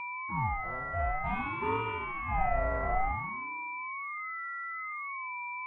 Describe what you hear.
Music Classic Horror Tune vers.2
A music effect I made on my piano. The 101 Sound FX Collection.
horror, piano, jingle, music, tune, bells